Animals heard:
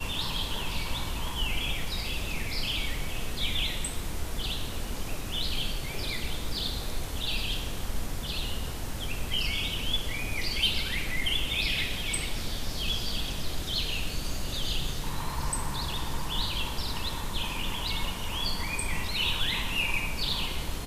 Eastern Wood pewee, Ovenbird, Red-eyed Vireo, Rose-breasted Grosbeak, Unknown, Yellow-bellied Sapsucker